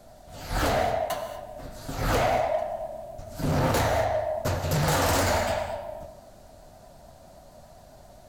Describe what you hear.
Coathanger + bare hands on metal fan cage
A metal coat hanger striking the cage of a fan
ping, metal, clang, foley, metallic, ringing, dong